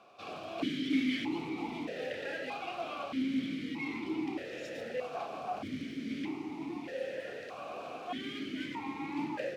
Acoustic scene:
park